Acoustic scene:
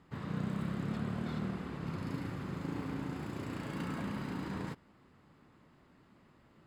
street